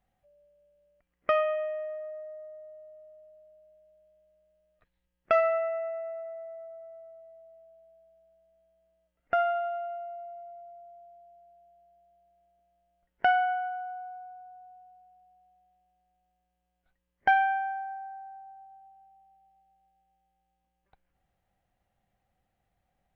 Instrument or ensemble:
electric guitar